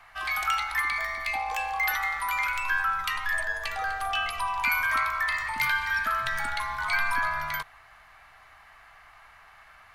The Dusty Attic of Dr. Benefucio
They are listed below.